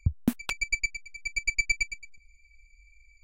trCJ 8000 loop
Fx from TB303